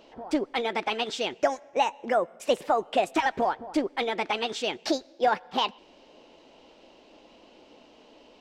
teleport vocals 140 bpm
remix of Mushino's "Hyperspace" vocals, combines samples from 2 parts.
I cut parts, sequenced, and eq'd the vocals into a 4-bar loop at 140 bpm.